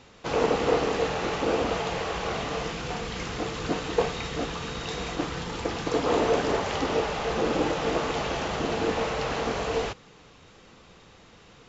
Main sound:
pump